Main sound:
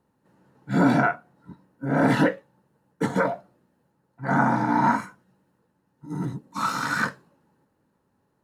throat clearing